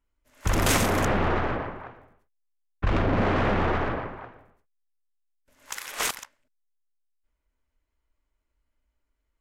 Truck crash with metal crunch. Created with explosion sound created from a pool splash and a can crunch (both sounds are included separately).
Recorded with Zoom H5 with XY capsule and pool sound captured with Oktava MC-012 onto the Zoom H5.
crash, explosion, accident, vehicle